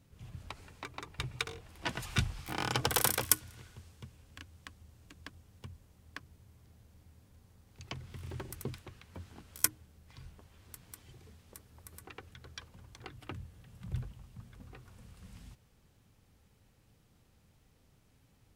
chair sitting 4
By request.
Foley sounds of person sitting in a wooden and canvas folding chair. 4 of 8. You may catch some clothing noises if you boost the levels.
AKG condenser microphone M-Audio Delta AP
soundeffect, foley, wood, sit